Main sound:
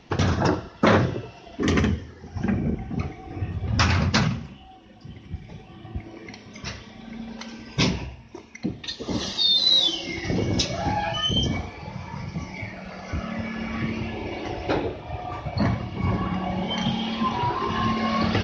ship or boat